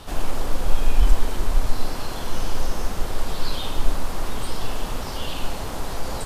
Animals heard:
Black-and-white Warbler, Black-throated Blue Warbler, Red-eyed Vireo